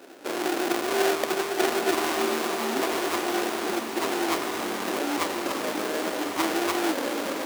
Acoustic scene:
car